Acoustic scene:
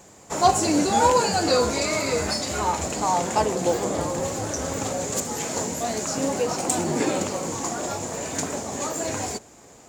crowded indoor